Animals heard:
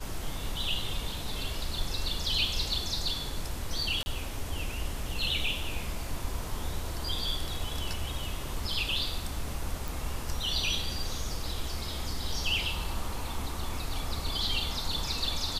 Black-throated Green Warbler, Ovenbird, Red-breasted Nuthatch, Red-eyed Vireo, Scarlet Tanager, Veery